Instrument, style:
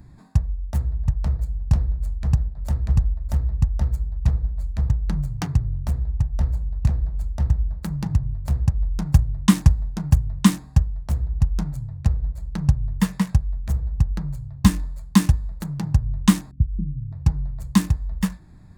drum kit, jazz